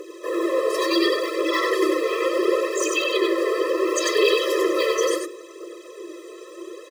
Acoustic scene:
bus